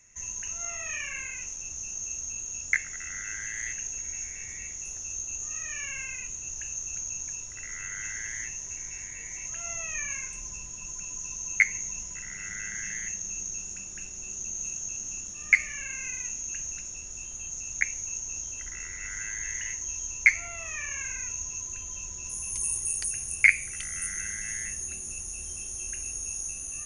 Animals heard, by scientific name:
Leptodactylus podicipinus, Physalaemus albonotatus, Pithecopus azureus